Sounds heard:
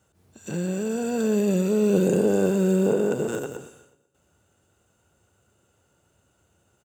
human voice